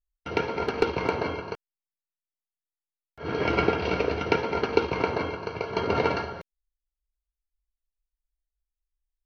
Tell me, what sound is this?
If you've heard Jeff Wayne's musical "War of the Worlds", you'll recognise this. It's completely done from scratch if you pardon the pun, but similar to the Martian landing cylinder unscrewing on CD 1. This is a panned stereo version for extra effect. The lid falling isn't included because I haven't figured out how to recreate it. The original sample is a tin can being scraped over a concrete block.
scraping, unscrewing, war-of-the-worlds, opening